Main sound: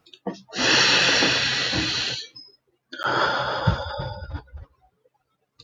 sigh